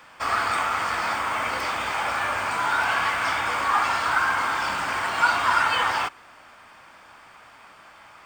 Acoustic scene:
residential area